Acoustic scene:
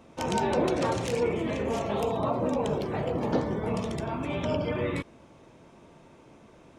cafe